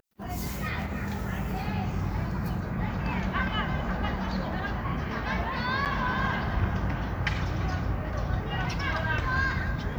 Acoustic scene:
park